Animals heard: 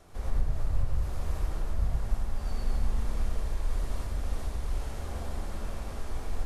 Red-winged Blackbird